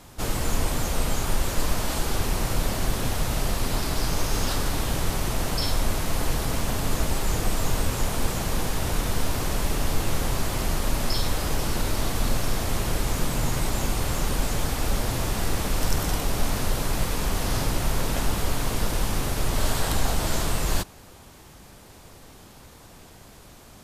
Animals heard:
Blackburnian Warbler, Hairy Woodpecker, Northern Parula